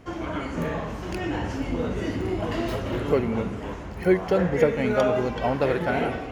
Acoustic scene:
restaurant